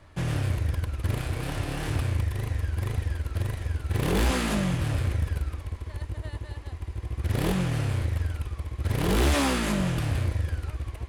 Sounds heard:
motorcycle, motor vehicle (road), vehicle